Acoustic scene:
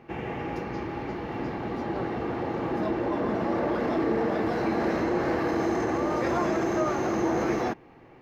subway